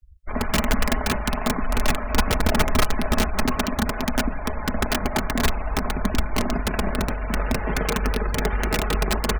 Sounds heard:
rain, water